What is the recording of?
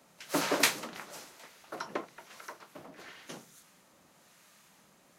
wood hit poc
wood hits hit poc pock bang bois platform